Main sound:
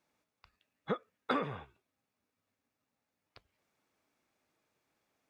throat clearing